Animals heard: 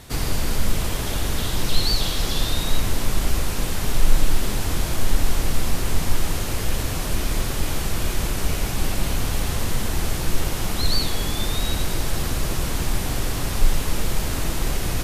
Eastern Wood pewee, Ovenbird, Pine Warbler